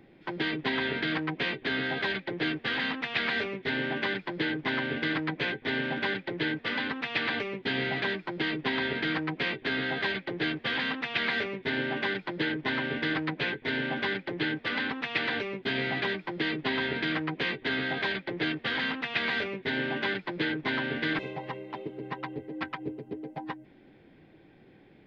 The chase - 27:12:2020, 19
chase, dance, electro, electronic, house, loop, music, synth, techno